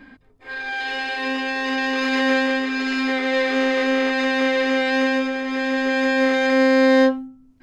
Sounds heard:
bowed string instrument, musical instrument, music